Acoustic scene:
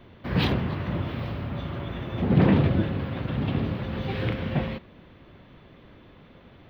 bus